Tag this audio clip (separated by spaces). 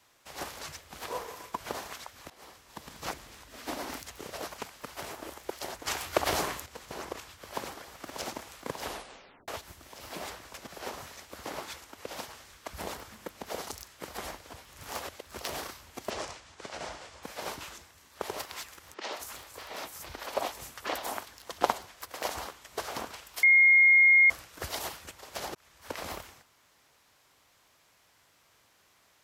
boot boots cold feet foot footstep footsteps noisy shoe shoes snow step steps walk walking winter